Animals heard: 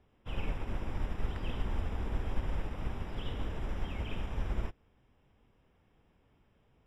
Red-eyed Vireo